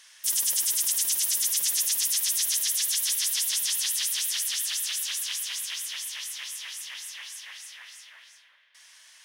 enigmatic noise sweep 2a
I was trying to make some fx you can hear in Enigma’s tracks (for example ‘The Eyes Of Truth’).
Made with Audition.
P. S. Maybe it’d be a better sound if you listen to a downloaded file.